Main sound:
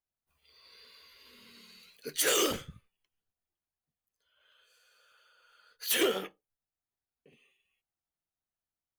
sneeze